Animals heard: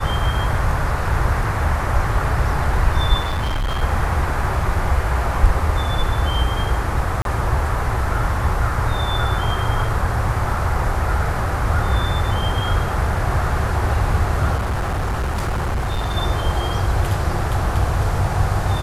Black-capped Chickadee